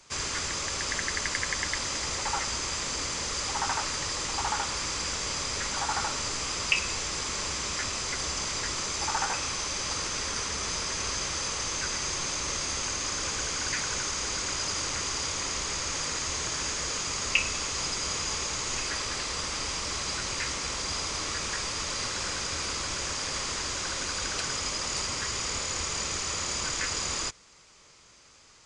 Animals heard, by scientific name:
Boana bischoffi, Boana prasina, Sphaenorhynchus surdus